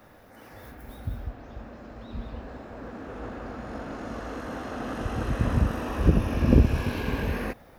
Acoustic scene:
street